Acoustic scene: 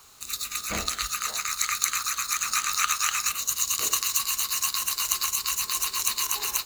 restroom